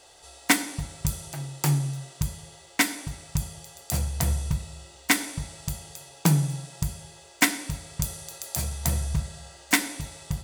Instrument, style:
drum kit, soul